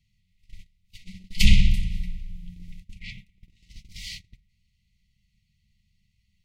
slamming of a glass and steel door. Recorded with cheap Aiwa omni stereo mic and iRiver iHP120. Edit: as of November 2008 this door - and its noises - no longer exist. It has been replaced by a extremely quiet door. Miss the noisy one... / portazo de puerta de hierro y cristal